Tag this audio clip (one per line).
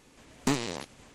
aliens
beat
car
computer
explosion
fart
flatulation
flatulence
frog
frogs
gas
laser
nascar
noise
poot
race
ship
snore
space
weird